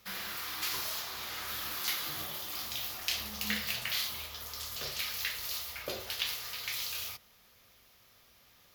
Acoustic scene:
restroom